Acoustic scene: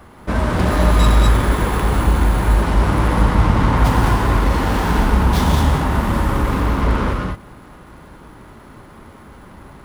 street